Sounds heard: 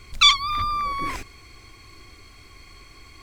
meow, cat, domestic animals and pets, animal